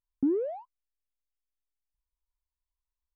Cartoon jump
Jumping sound for a cartoon or a video game. Made in Serum for the animated short "Or was it a dream?" which you can see here if you wish to hear the sound in its original context.
If you use the sound in a somewhat interesting project, leave a link below :)